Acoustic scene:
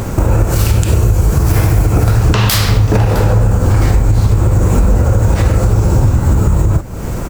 elevator